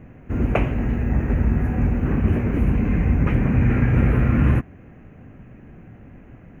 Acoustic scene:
cafe